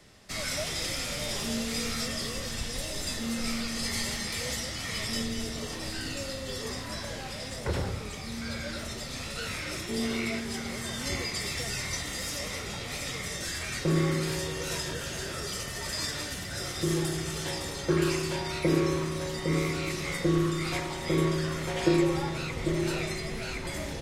Crows Bells voices in Bkg Schwedagon
Ambient recording at Shwedagon Pagoda in Rangoon
compound, voices, bells, temple, pagoda, ambient, Shwedagon